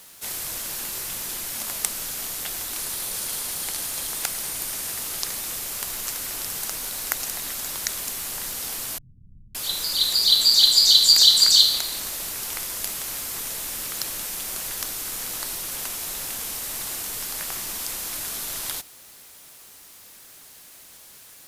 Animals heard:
Ovenbird, Red Squirrel